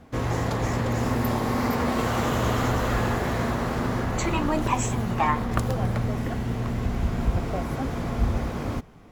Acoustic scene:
subway station